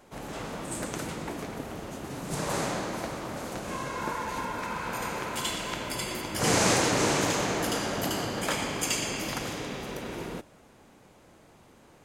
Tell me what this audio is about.
recorded with a olympus LS-11 in the cathedral of cologne